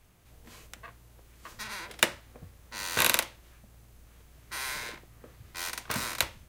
creaky chair
creak, squeak